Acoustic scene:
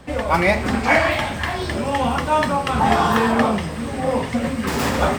restaurant